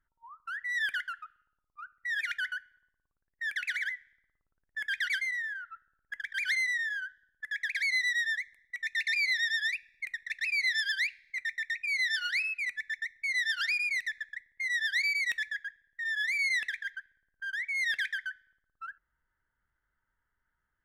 I made this sound in a freeware synthesizer (called fauna), and applied a little reverb.
alien, animal, animals, creature, critter, dolphin, dolphins, sea, space, synth, synthesized